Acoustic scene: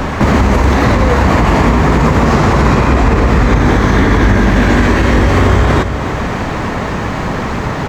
street